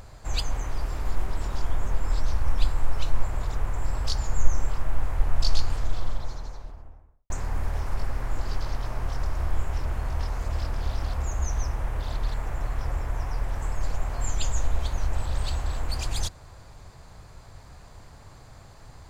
The sound of Sandmartins flying over a meadow. Recorded in August 2009 in Perthshire / Scotland, using 2 AT3031 microphones and an Oade Brother modified FR-2LE recorder.
birds, scotland, sandmartins, engine, field-recording